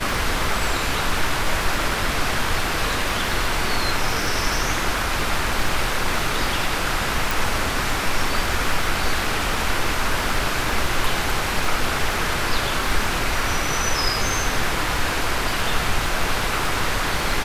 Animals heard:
Black-throated Blue Warbler, Black-throated Green Warbler